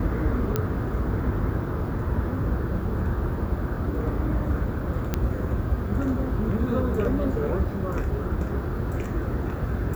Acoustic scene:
residential area